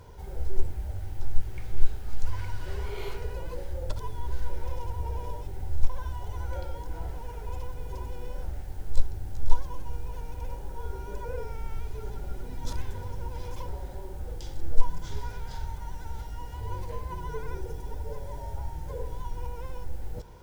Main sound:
mosquito